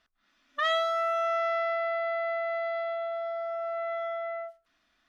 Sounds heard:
wind instrument and woodwind instrument, musical instrument, music